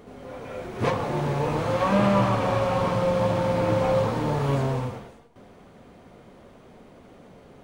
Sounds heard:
accelerating and revving and vroom, car, motor vehicle (road), vehicle, engine